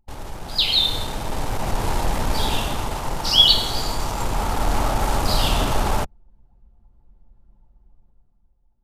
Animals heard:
Blackburnian Warbler, Blue-headed Vireo, Red-eyed Vireo